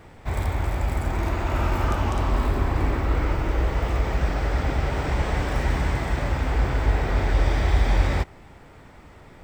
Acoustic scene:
street